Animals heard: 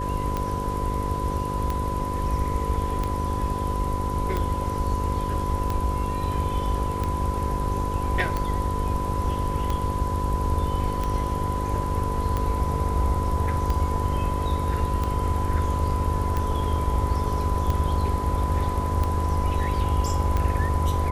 Gray Catbird, Wood Thrush